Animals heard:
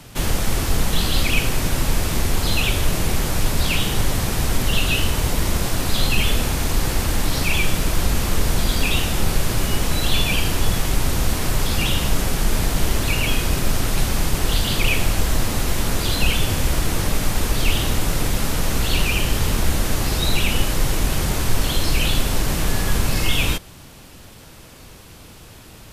Hermit Thrush, Red-eyed Vireo